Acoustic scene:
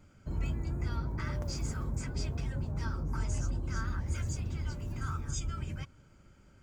car